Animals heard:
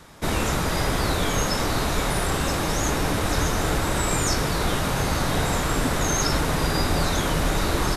Rufous-collared Sparrow